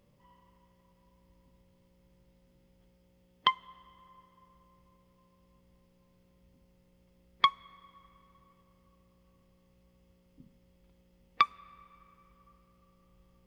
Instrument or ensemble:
electric guitar